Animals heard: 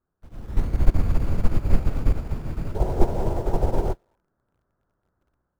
Black-throated Green Warbler